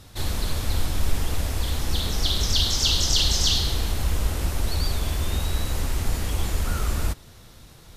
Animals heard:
American Crow, Blackburnian Warbler, Eastern Wood pewee, Ovenbird